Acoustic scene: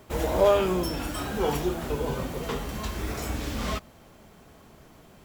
restaurant